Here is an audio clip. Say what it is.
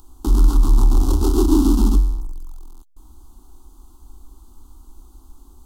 Game (of life) Over!
tone, sinister, death, ambient, rumble, game, retro, effect, atmosphere, weird, drone, terror, died, low, gaming, videogame, creepy, noise, deep, bass, 8bit, sub, ambiance, distortion, scary, spooky, dark, die, horror, distort